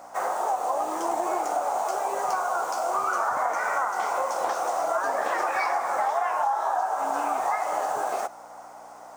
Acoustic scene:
park